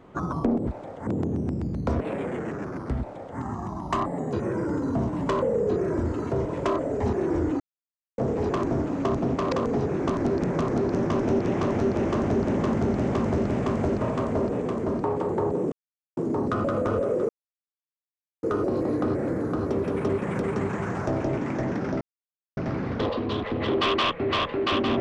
Tokyo - Drum Loop 1
Made from recordings from a drum museum in Tokyo. It's a one bar loop with effects thrown at it. Done in 2009 so I've idea what I did but has resonators, delays, distortion etc and lots of compression. Starts off relatively straight forward, gets dubby then ends up a drone. Recorded on a Zoom H4, mixed in Ableton Live. 117bpm
asian, delay, drum, dub, effect, japan, loop, percussion, sample, tokyo